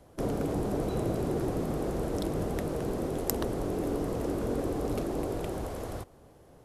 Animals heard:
American Robin